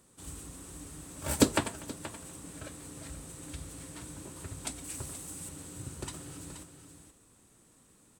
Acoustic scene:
kitchen